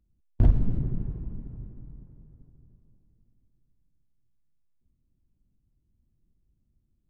explosion bomb
Explosion create with grown noise and closing door + some effects ofc :)
battle, bomb, explode, explosion, explosive, war